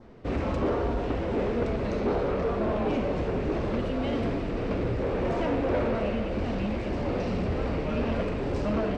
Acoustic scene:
subway station